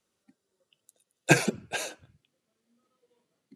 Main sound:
cough